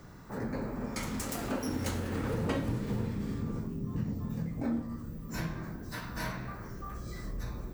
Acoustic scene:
elevator